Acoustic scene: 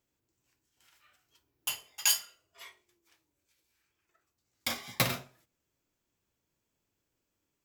kitchen